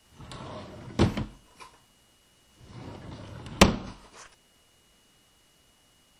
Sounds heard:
drawer open or close, wood, domestic sounds and home sounds